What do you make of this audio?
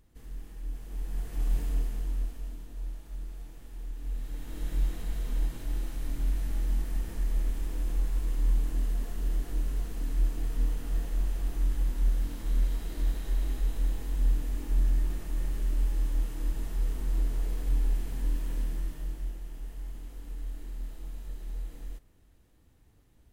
Basically, Creepy Ambience Background without the high pitched noises. I thought it was still pretty spooky.
atmosphere, creepy, scary, tense